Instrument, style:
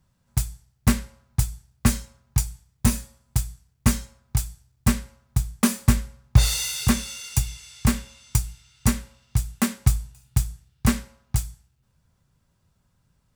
drum kit, rock